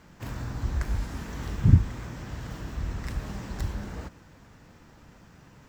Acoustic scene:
residential area